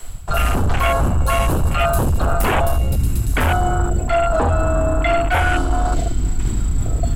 Snares, Cymbals, and Xylophones Ambience
Snares, cymbals, and xylophones practicing.